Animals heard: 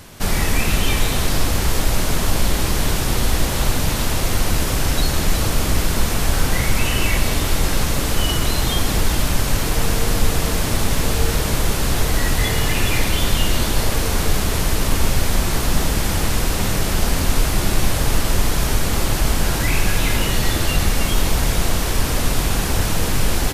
Hermit Thrush, Swainson's Thrush